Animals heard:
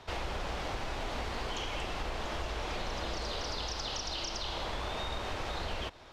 Eastern Wood pewee, Ovenbird, Red-eyed Vireo